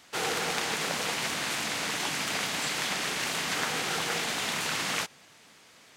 Hen clucking while rain falls on orange trees. In background, barkings from a distant dog. Primo EM172 capsules into FEL Microphone Amplifier BMA2, PCM-M10 recorder.